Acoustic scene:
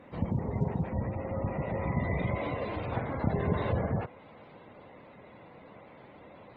residential area